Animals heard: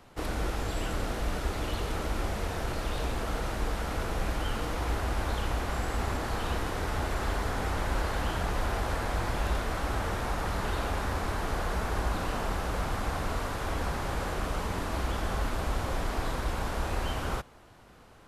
Red-eyed Vireo